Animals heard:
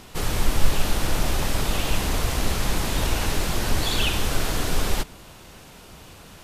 Red-eyed Vireo